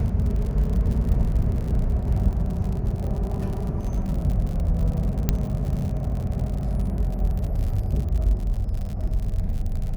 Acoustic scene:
bus